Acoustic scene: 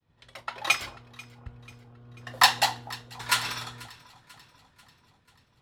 kitchen